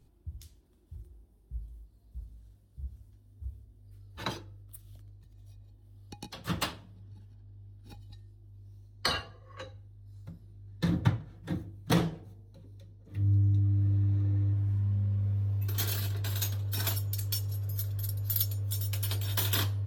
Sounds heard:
cutlery dishes, footsteps, microwave